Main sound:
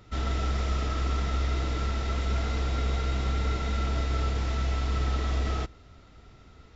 fan